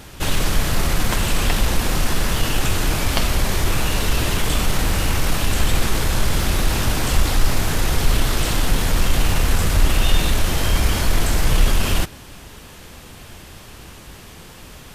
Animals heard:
Black-capped Chickadee, Red-eyed Vireo